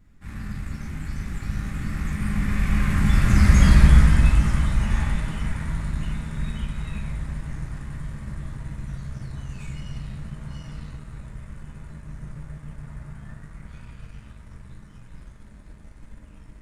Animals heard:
American Goldfinch, American Robin, Blue Jay, Northern Cardinal, Red-winged Blackbird, unidentified bird